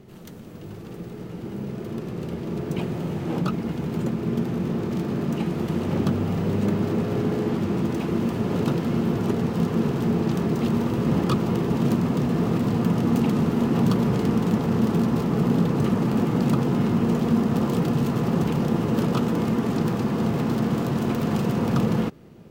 driving with wipers
Driving in the rain at night with my windshield wipers on.